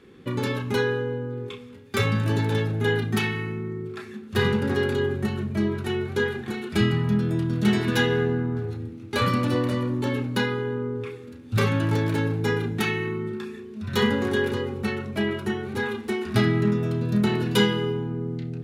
Classical Loop Guitar 4 Chords
Here I recorded three guitar parts. In the left and right channels played guitar by thirds and sixths. In the middle played by arpeggio chords, with the sequence: Bm, A, F#m, E. The track is Looped, has a minor español mood. Tempo - 100 bpm. Clean signal, without reverb or another different effect. Used classical acoustic nylon-strings guitar.
You can be using it for your needs, podcasts, samples, different projects, or just like alarm sound on your phone. Enjoy.
sequence, classic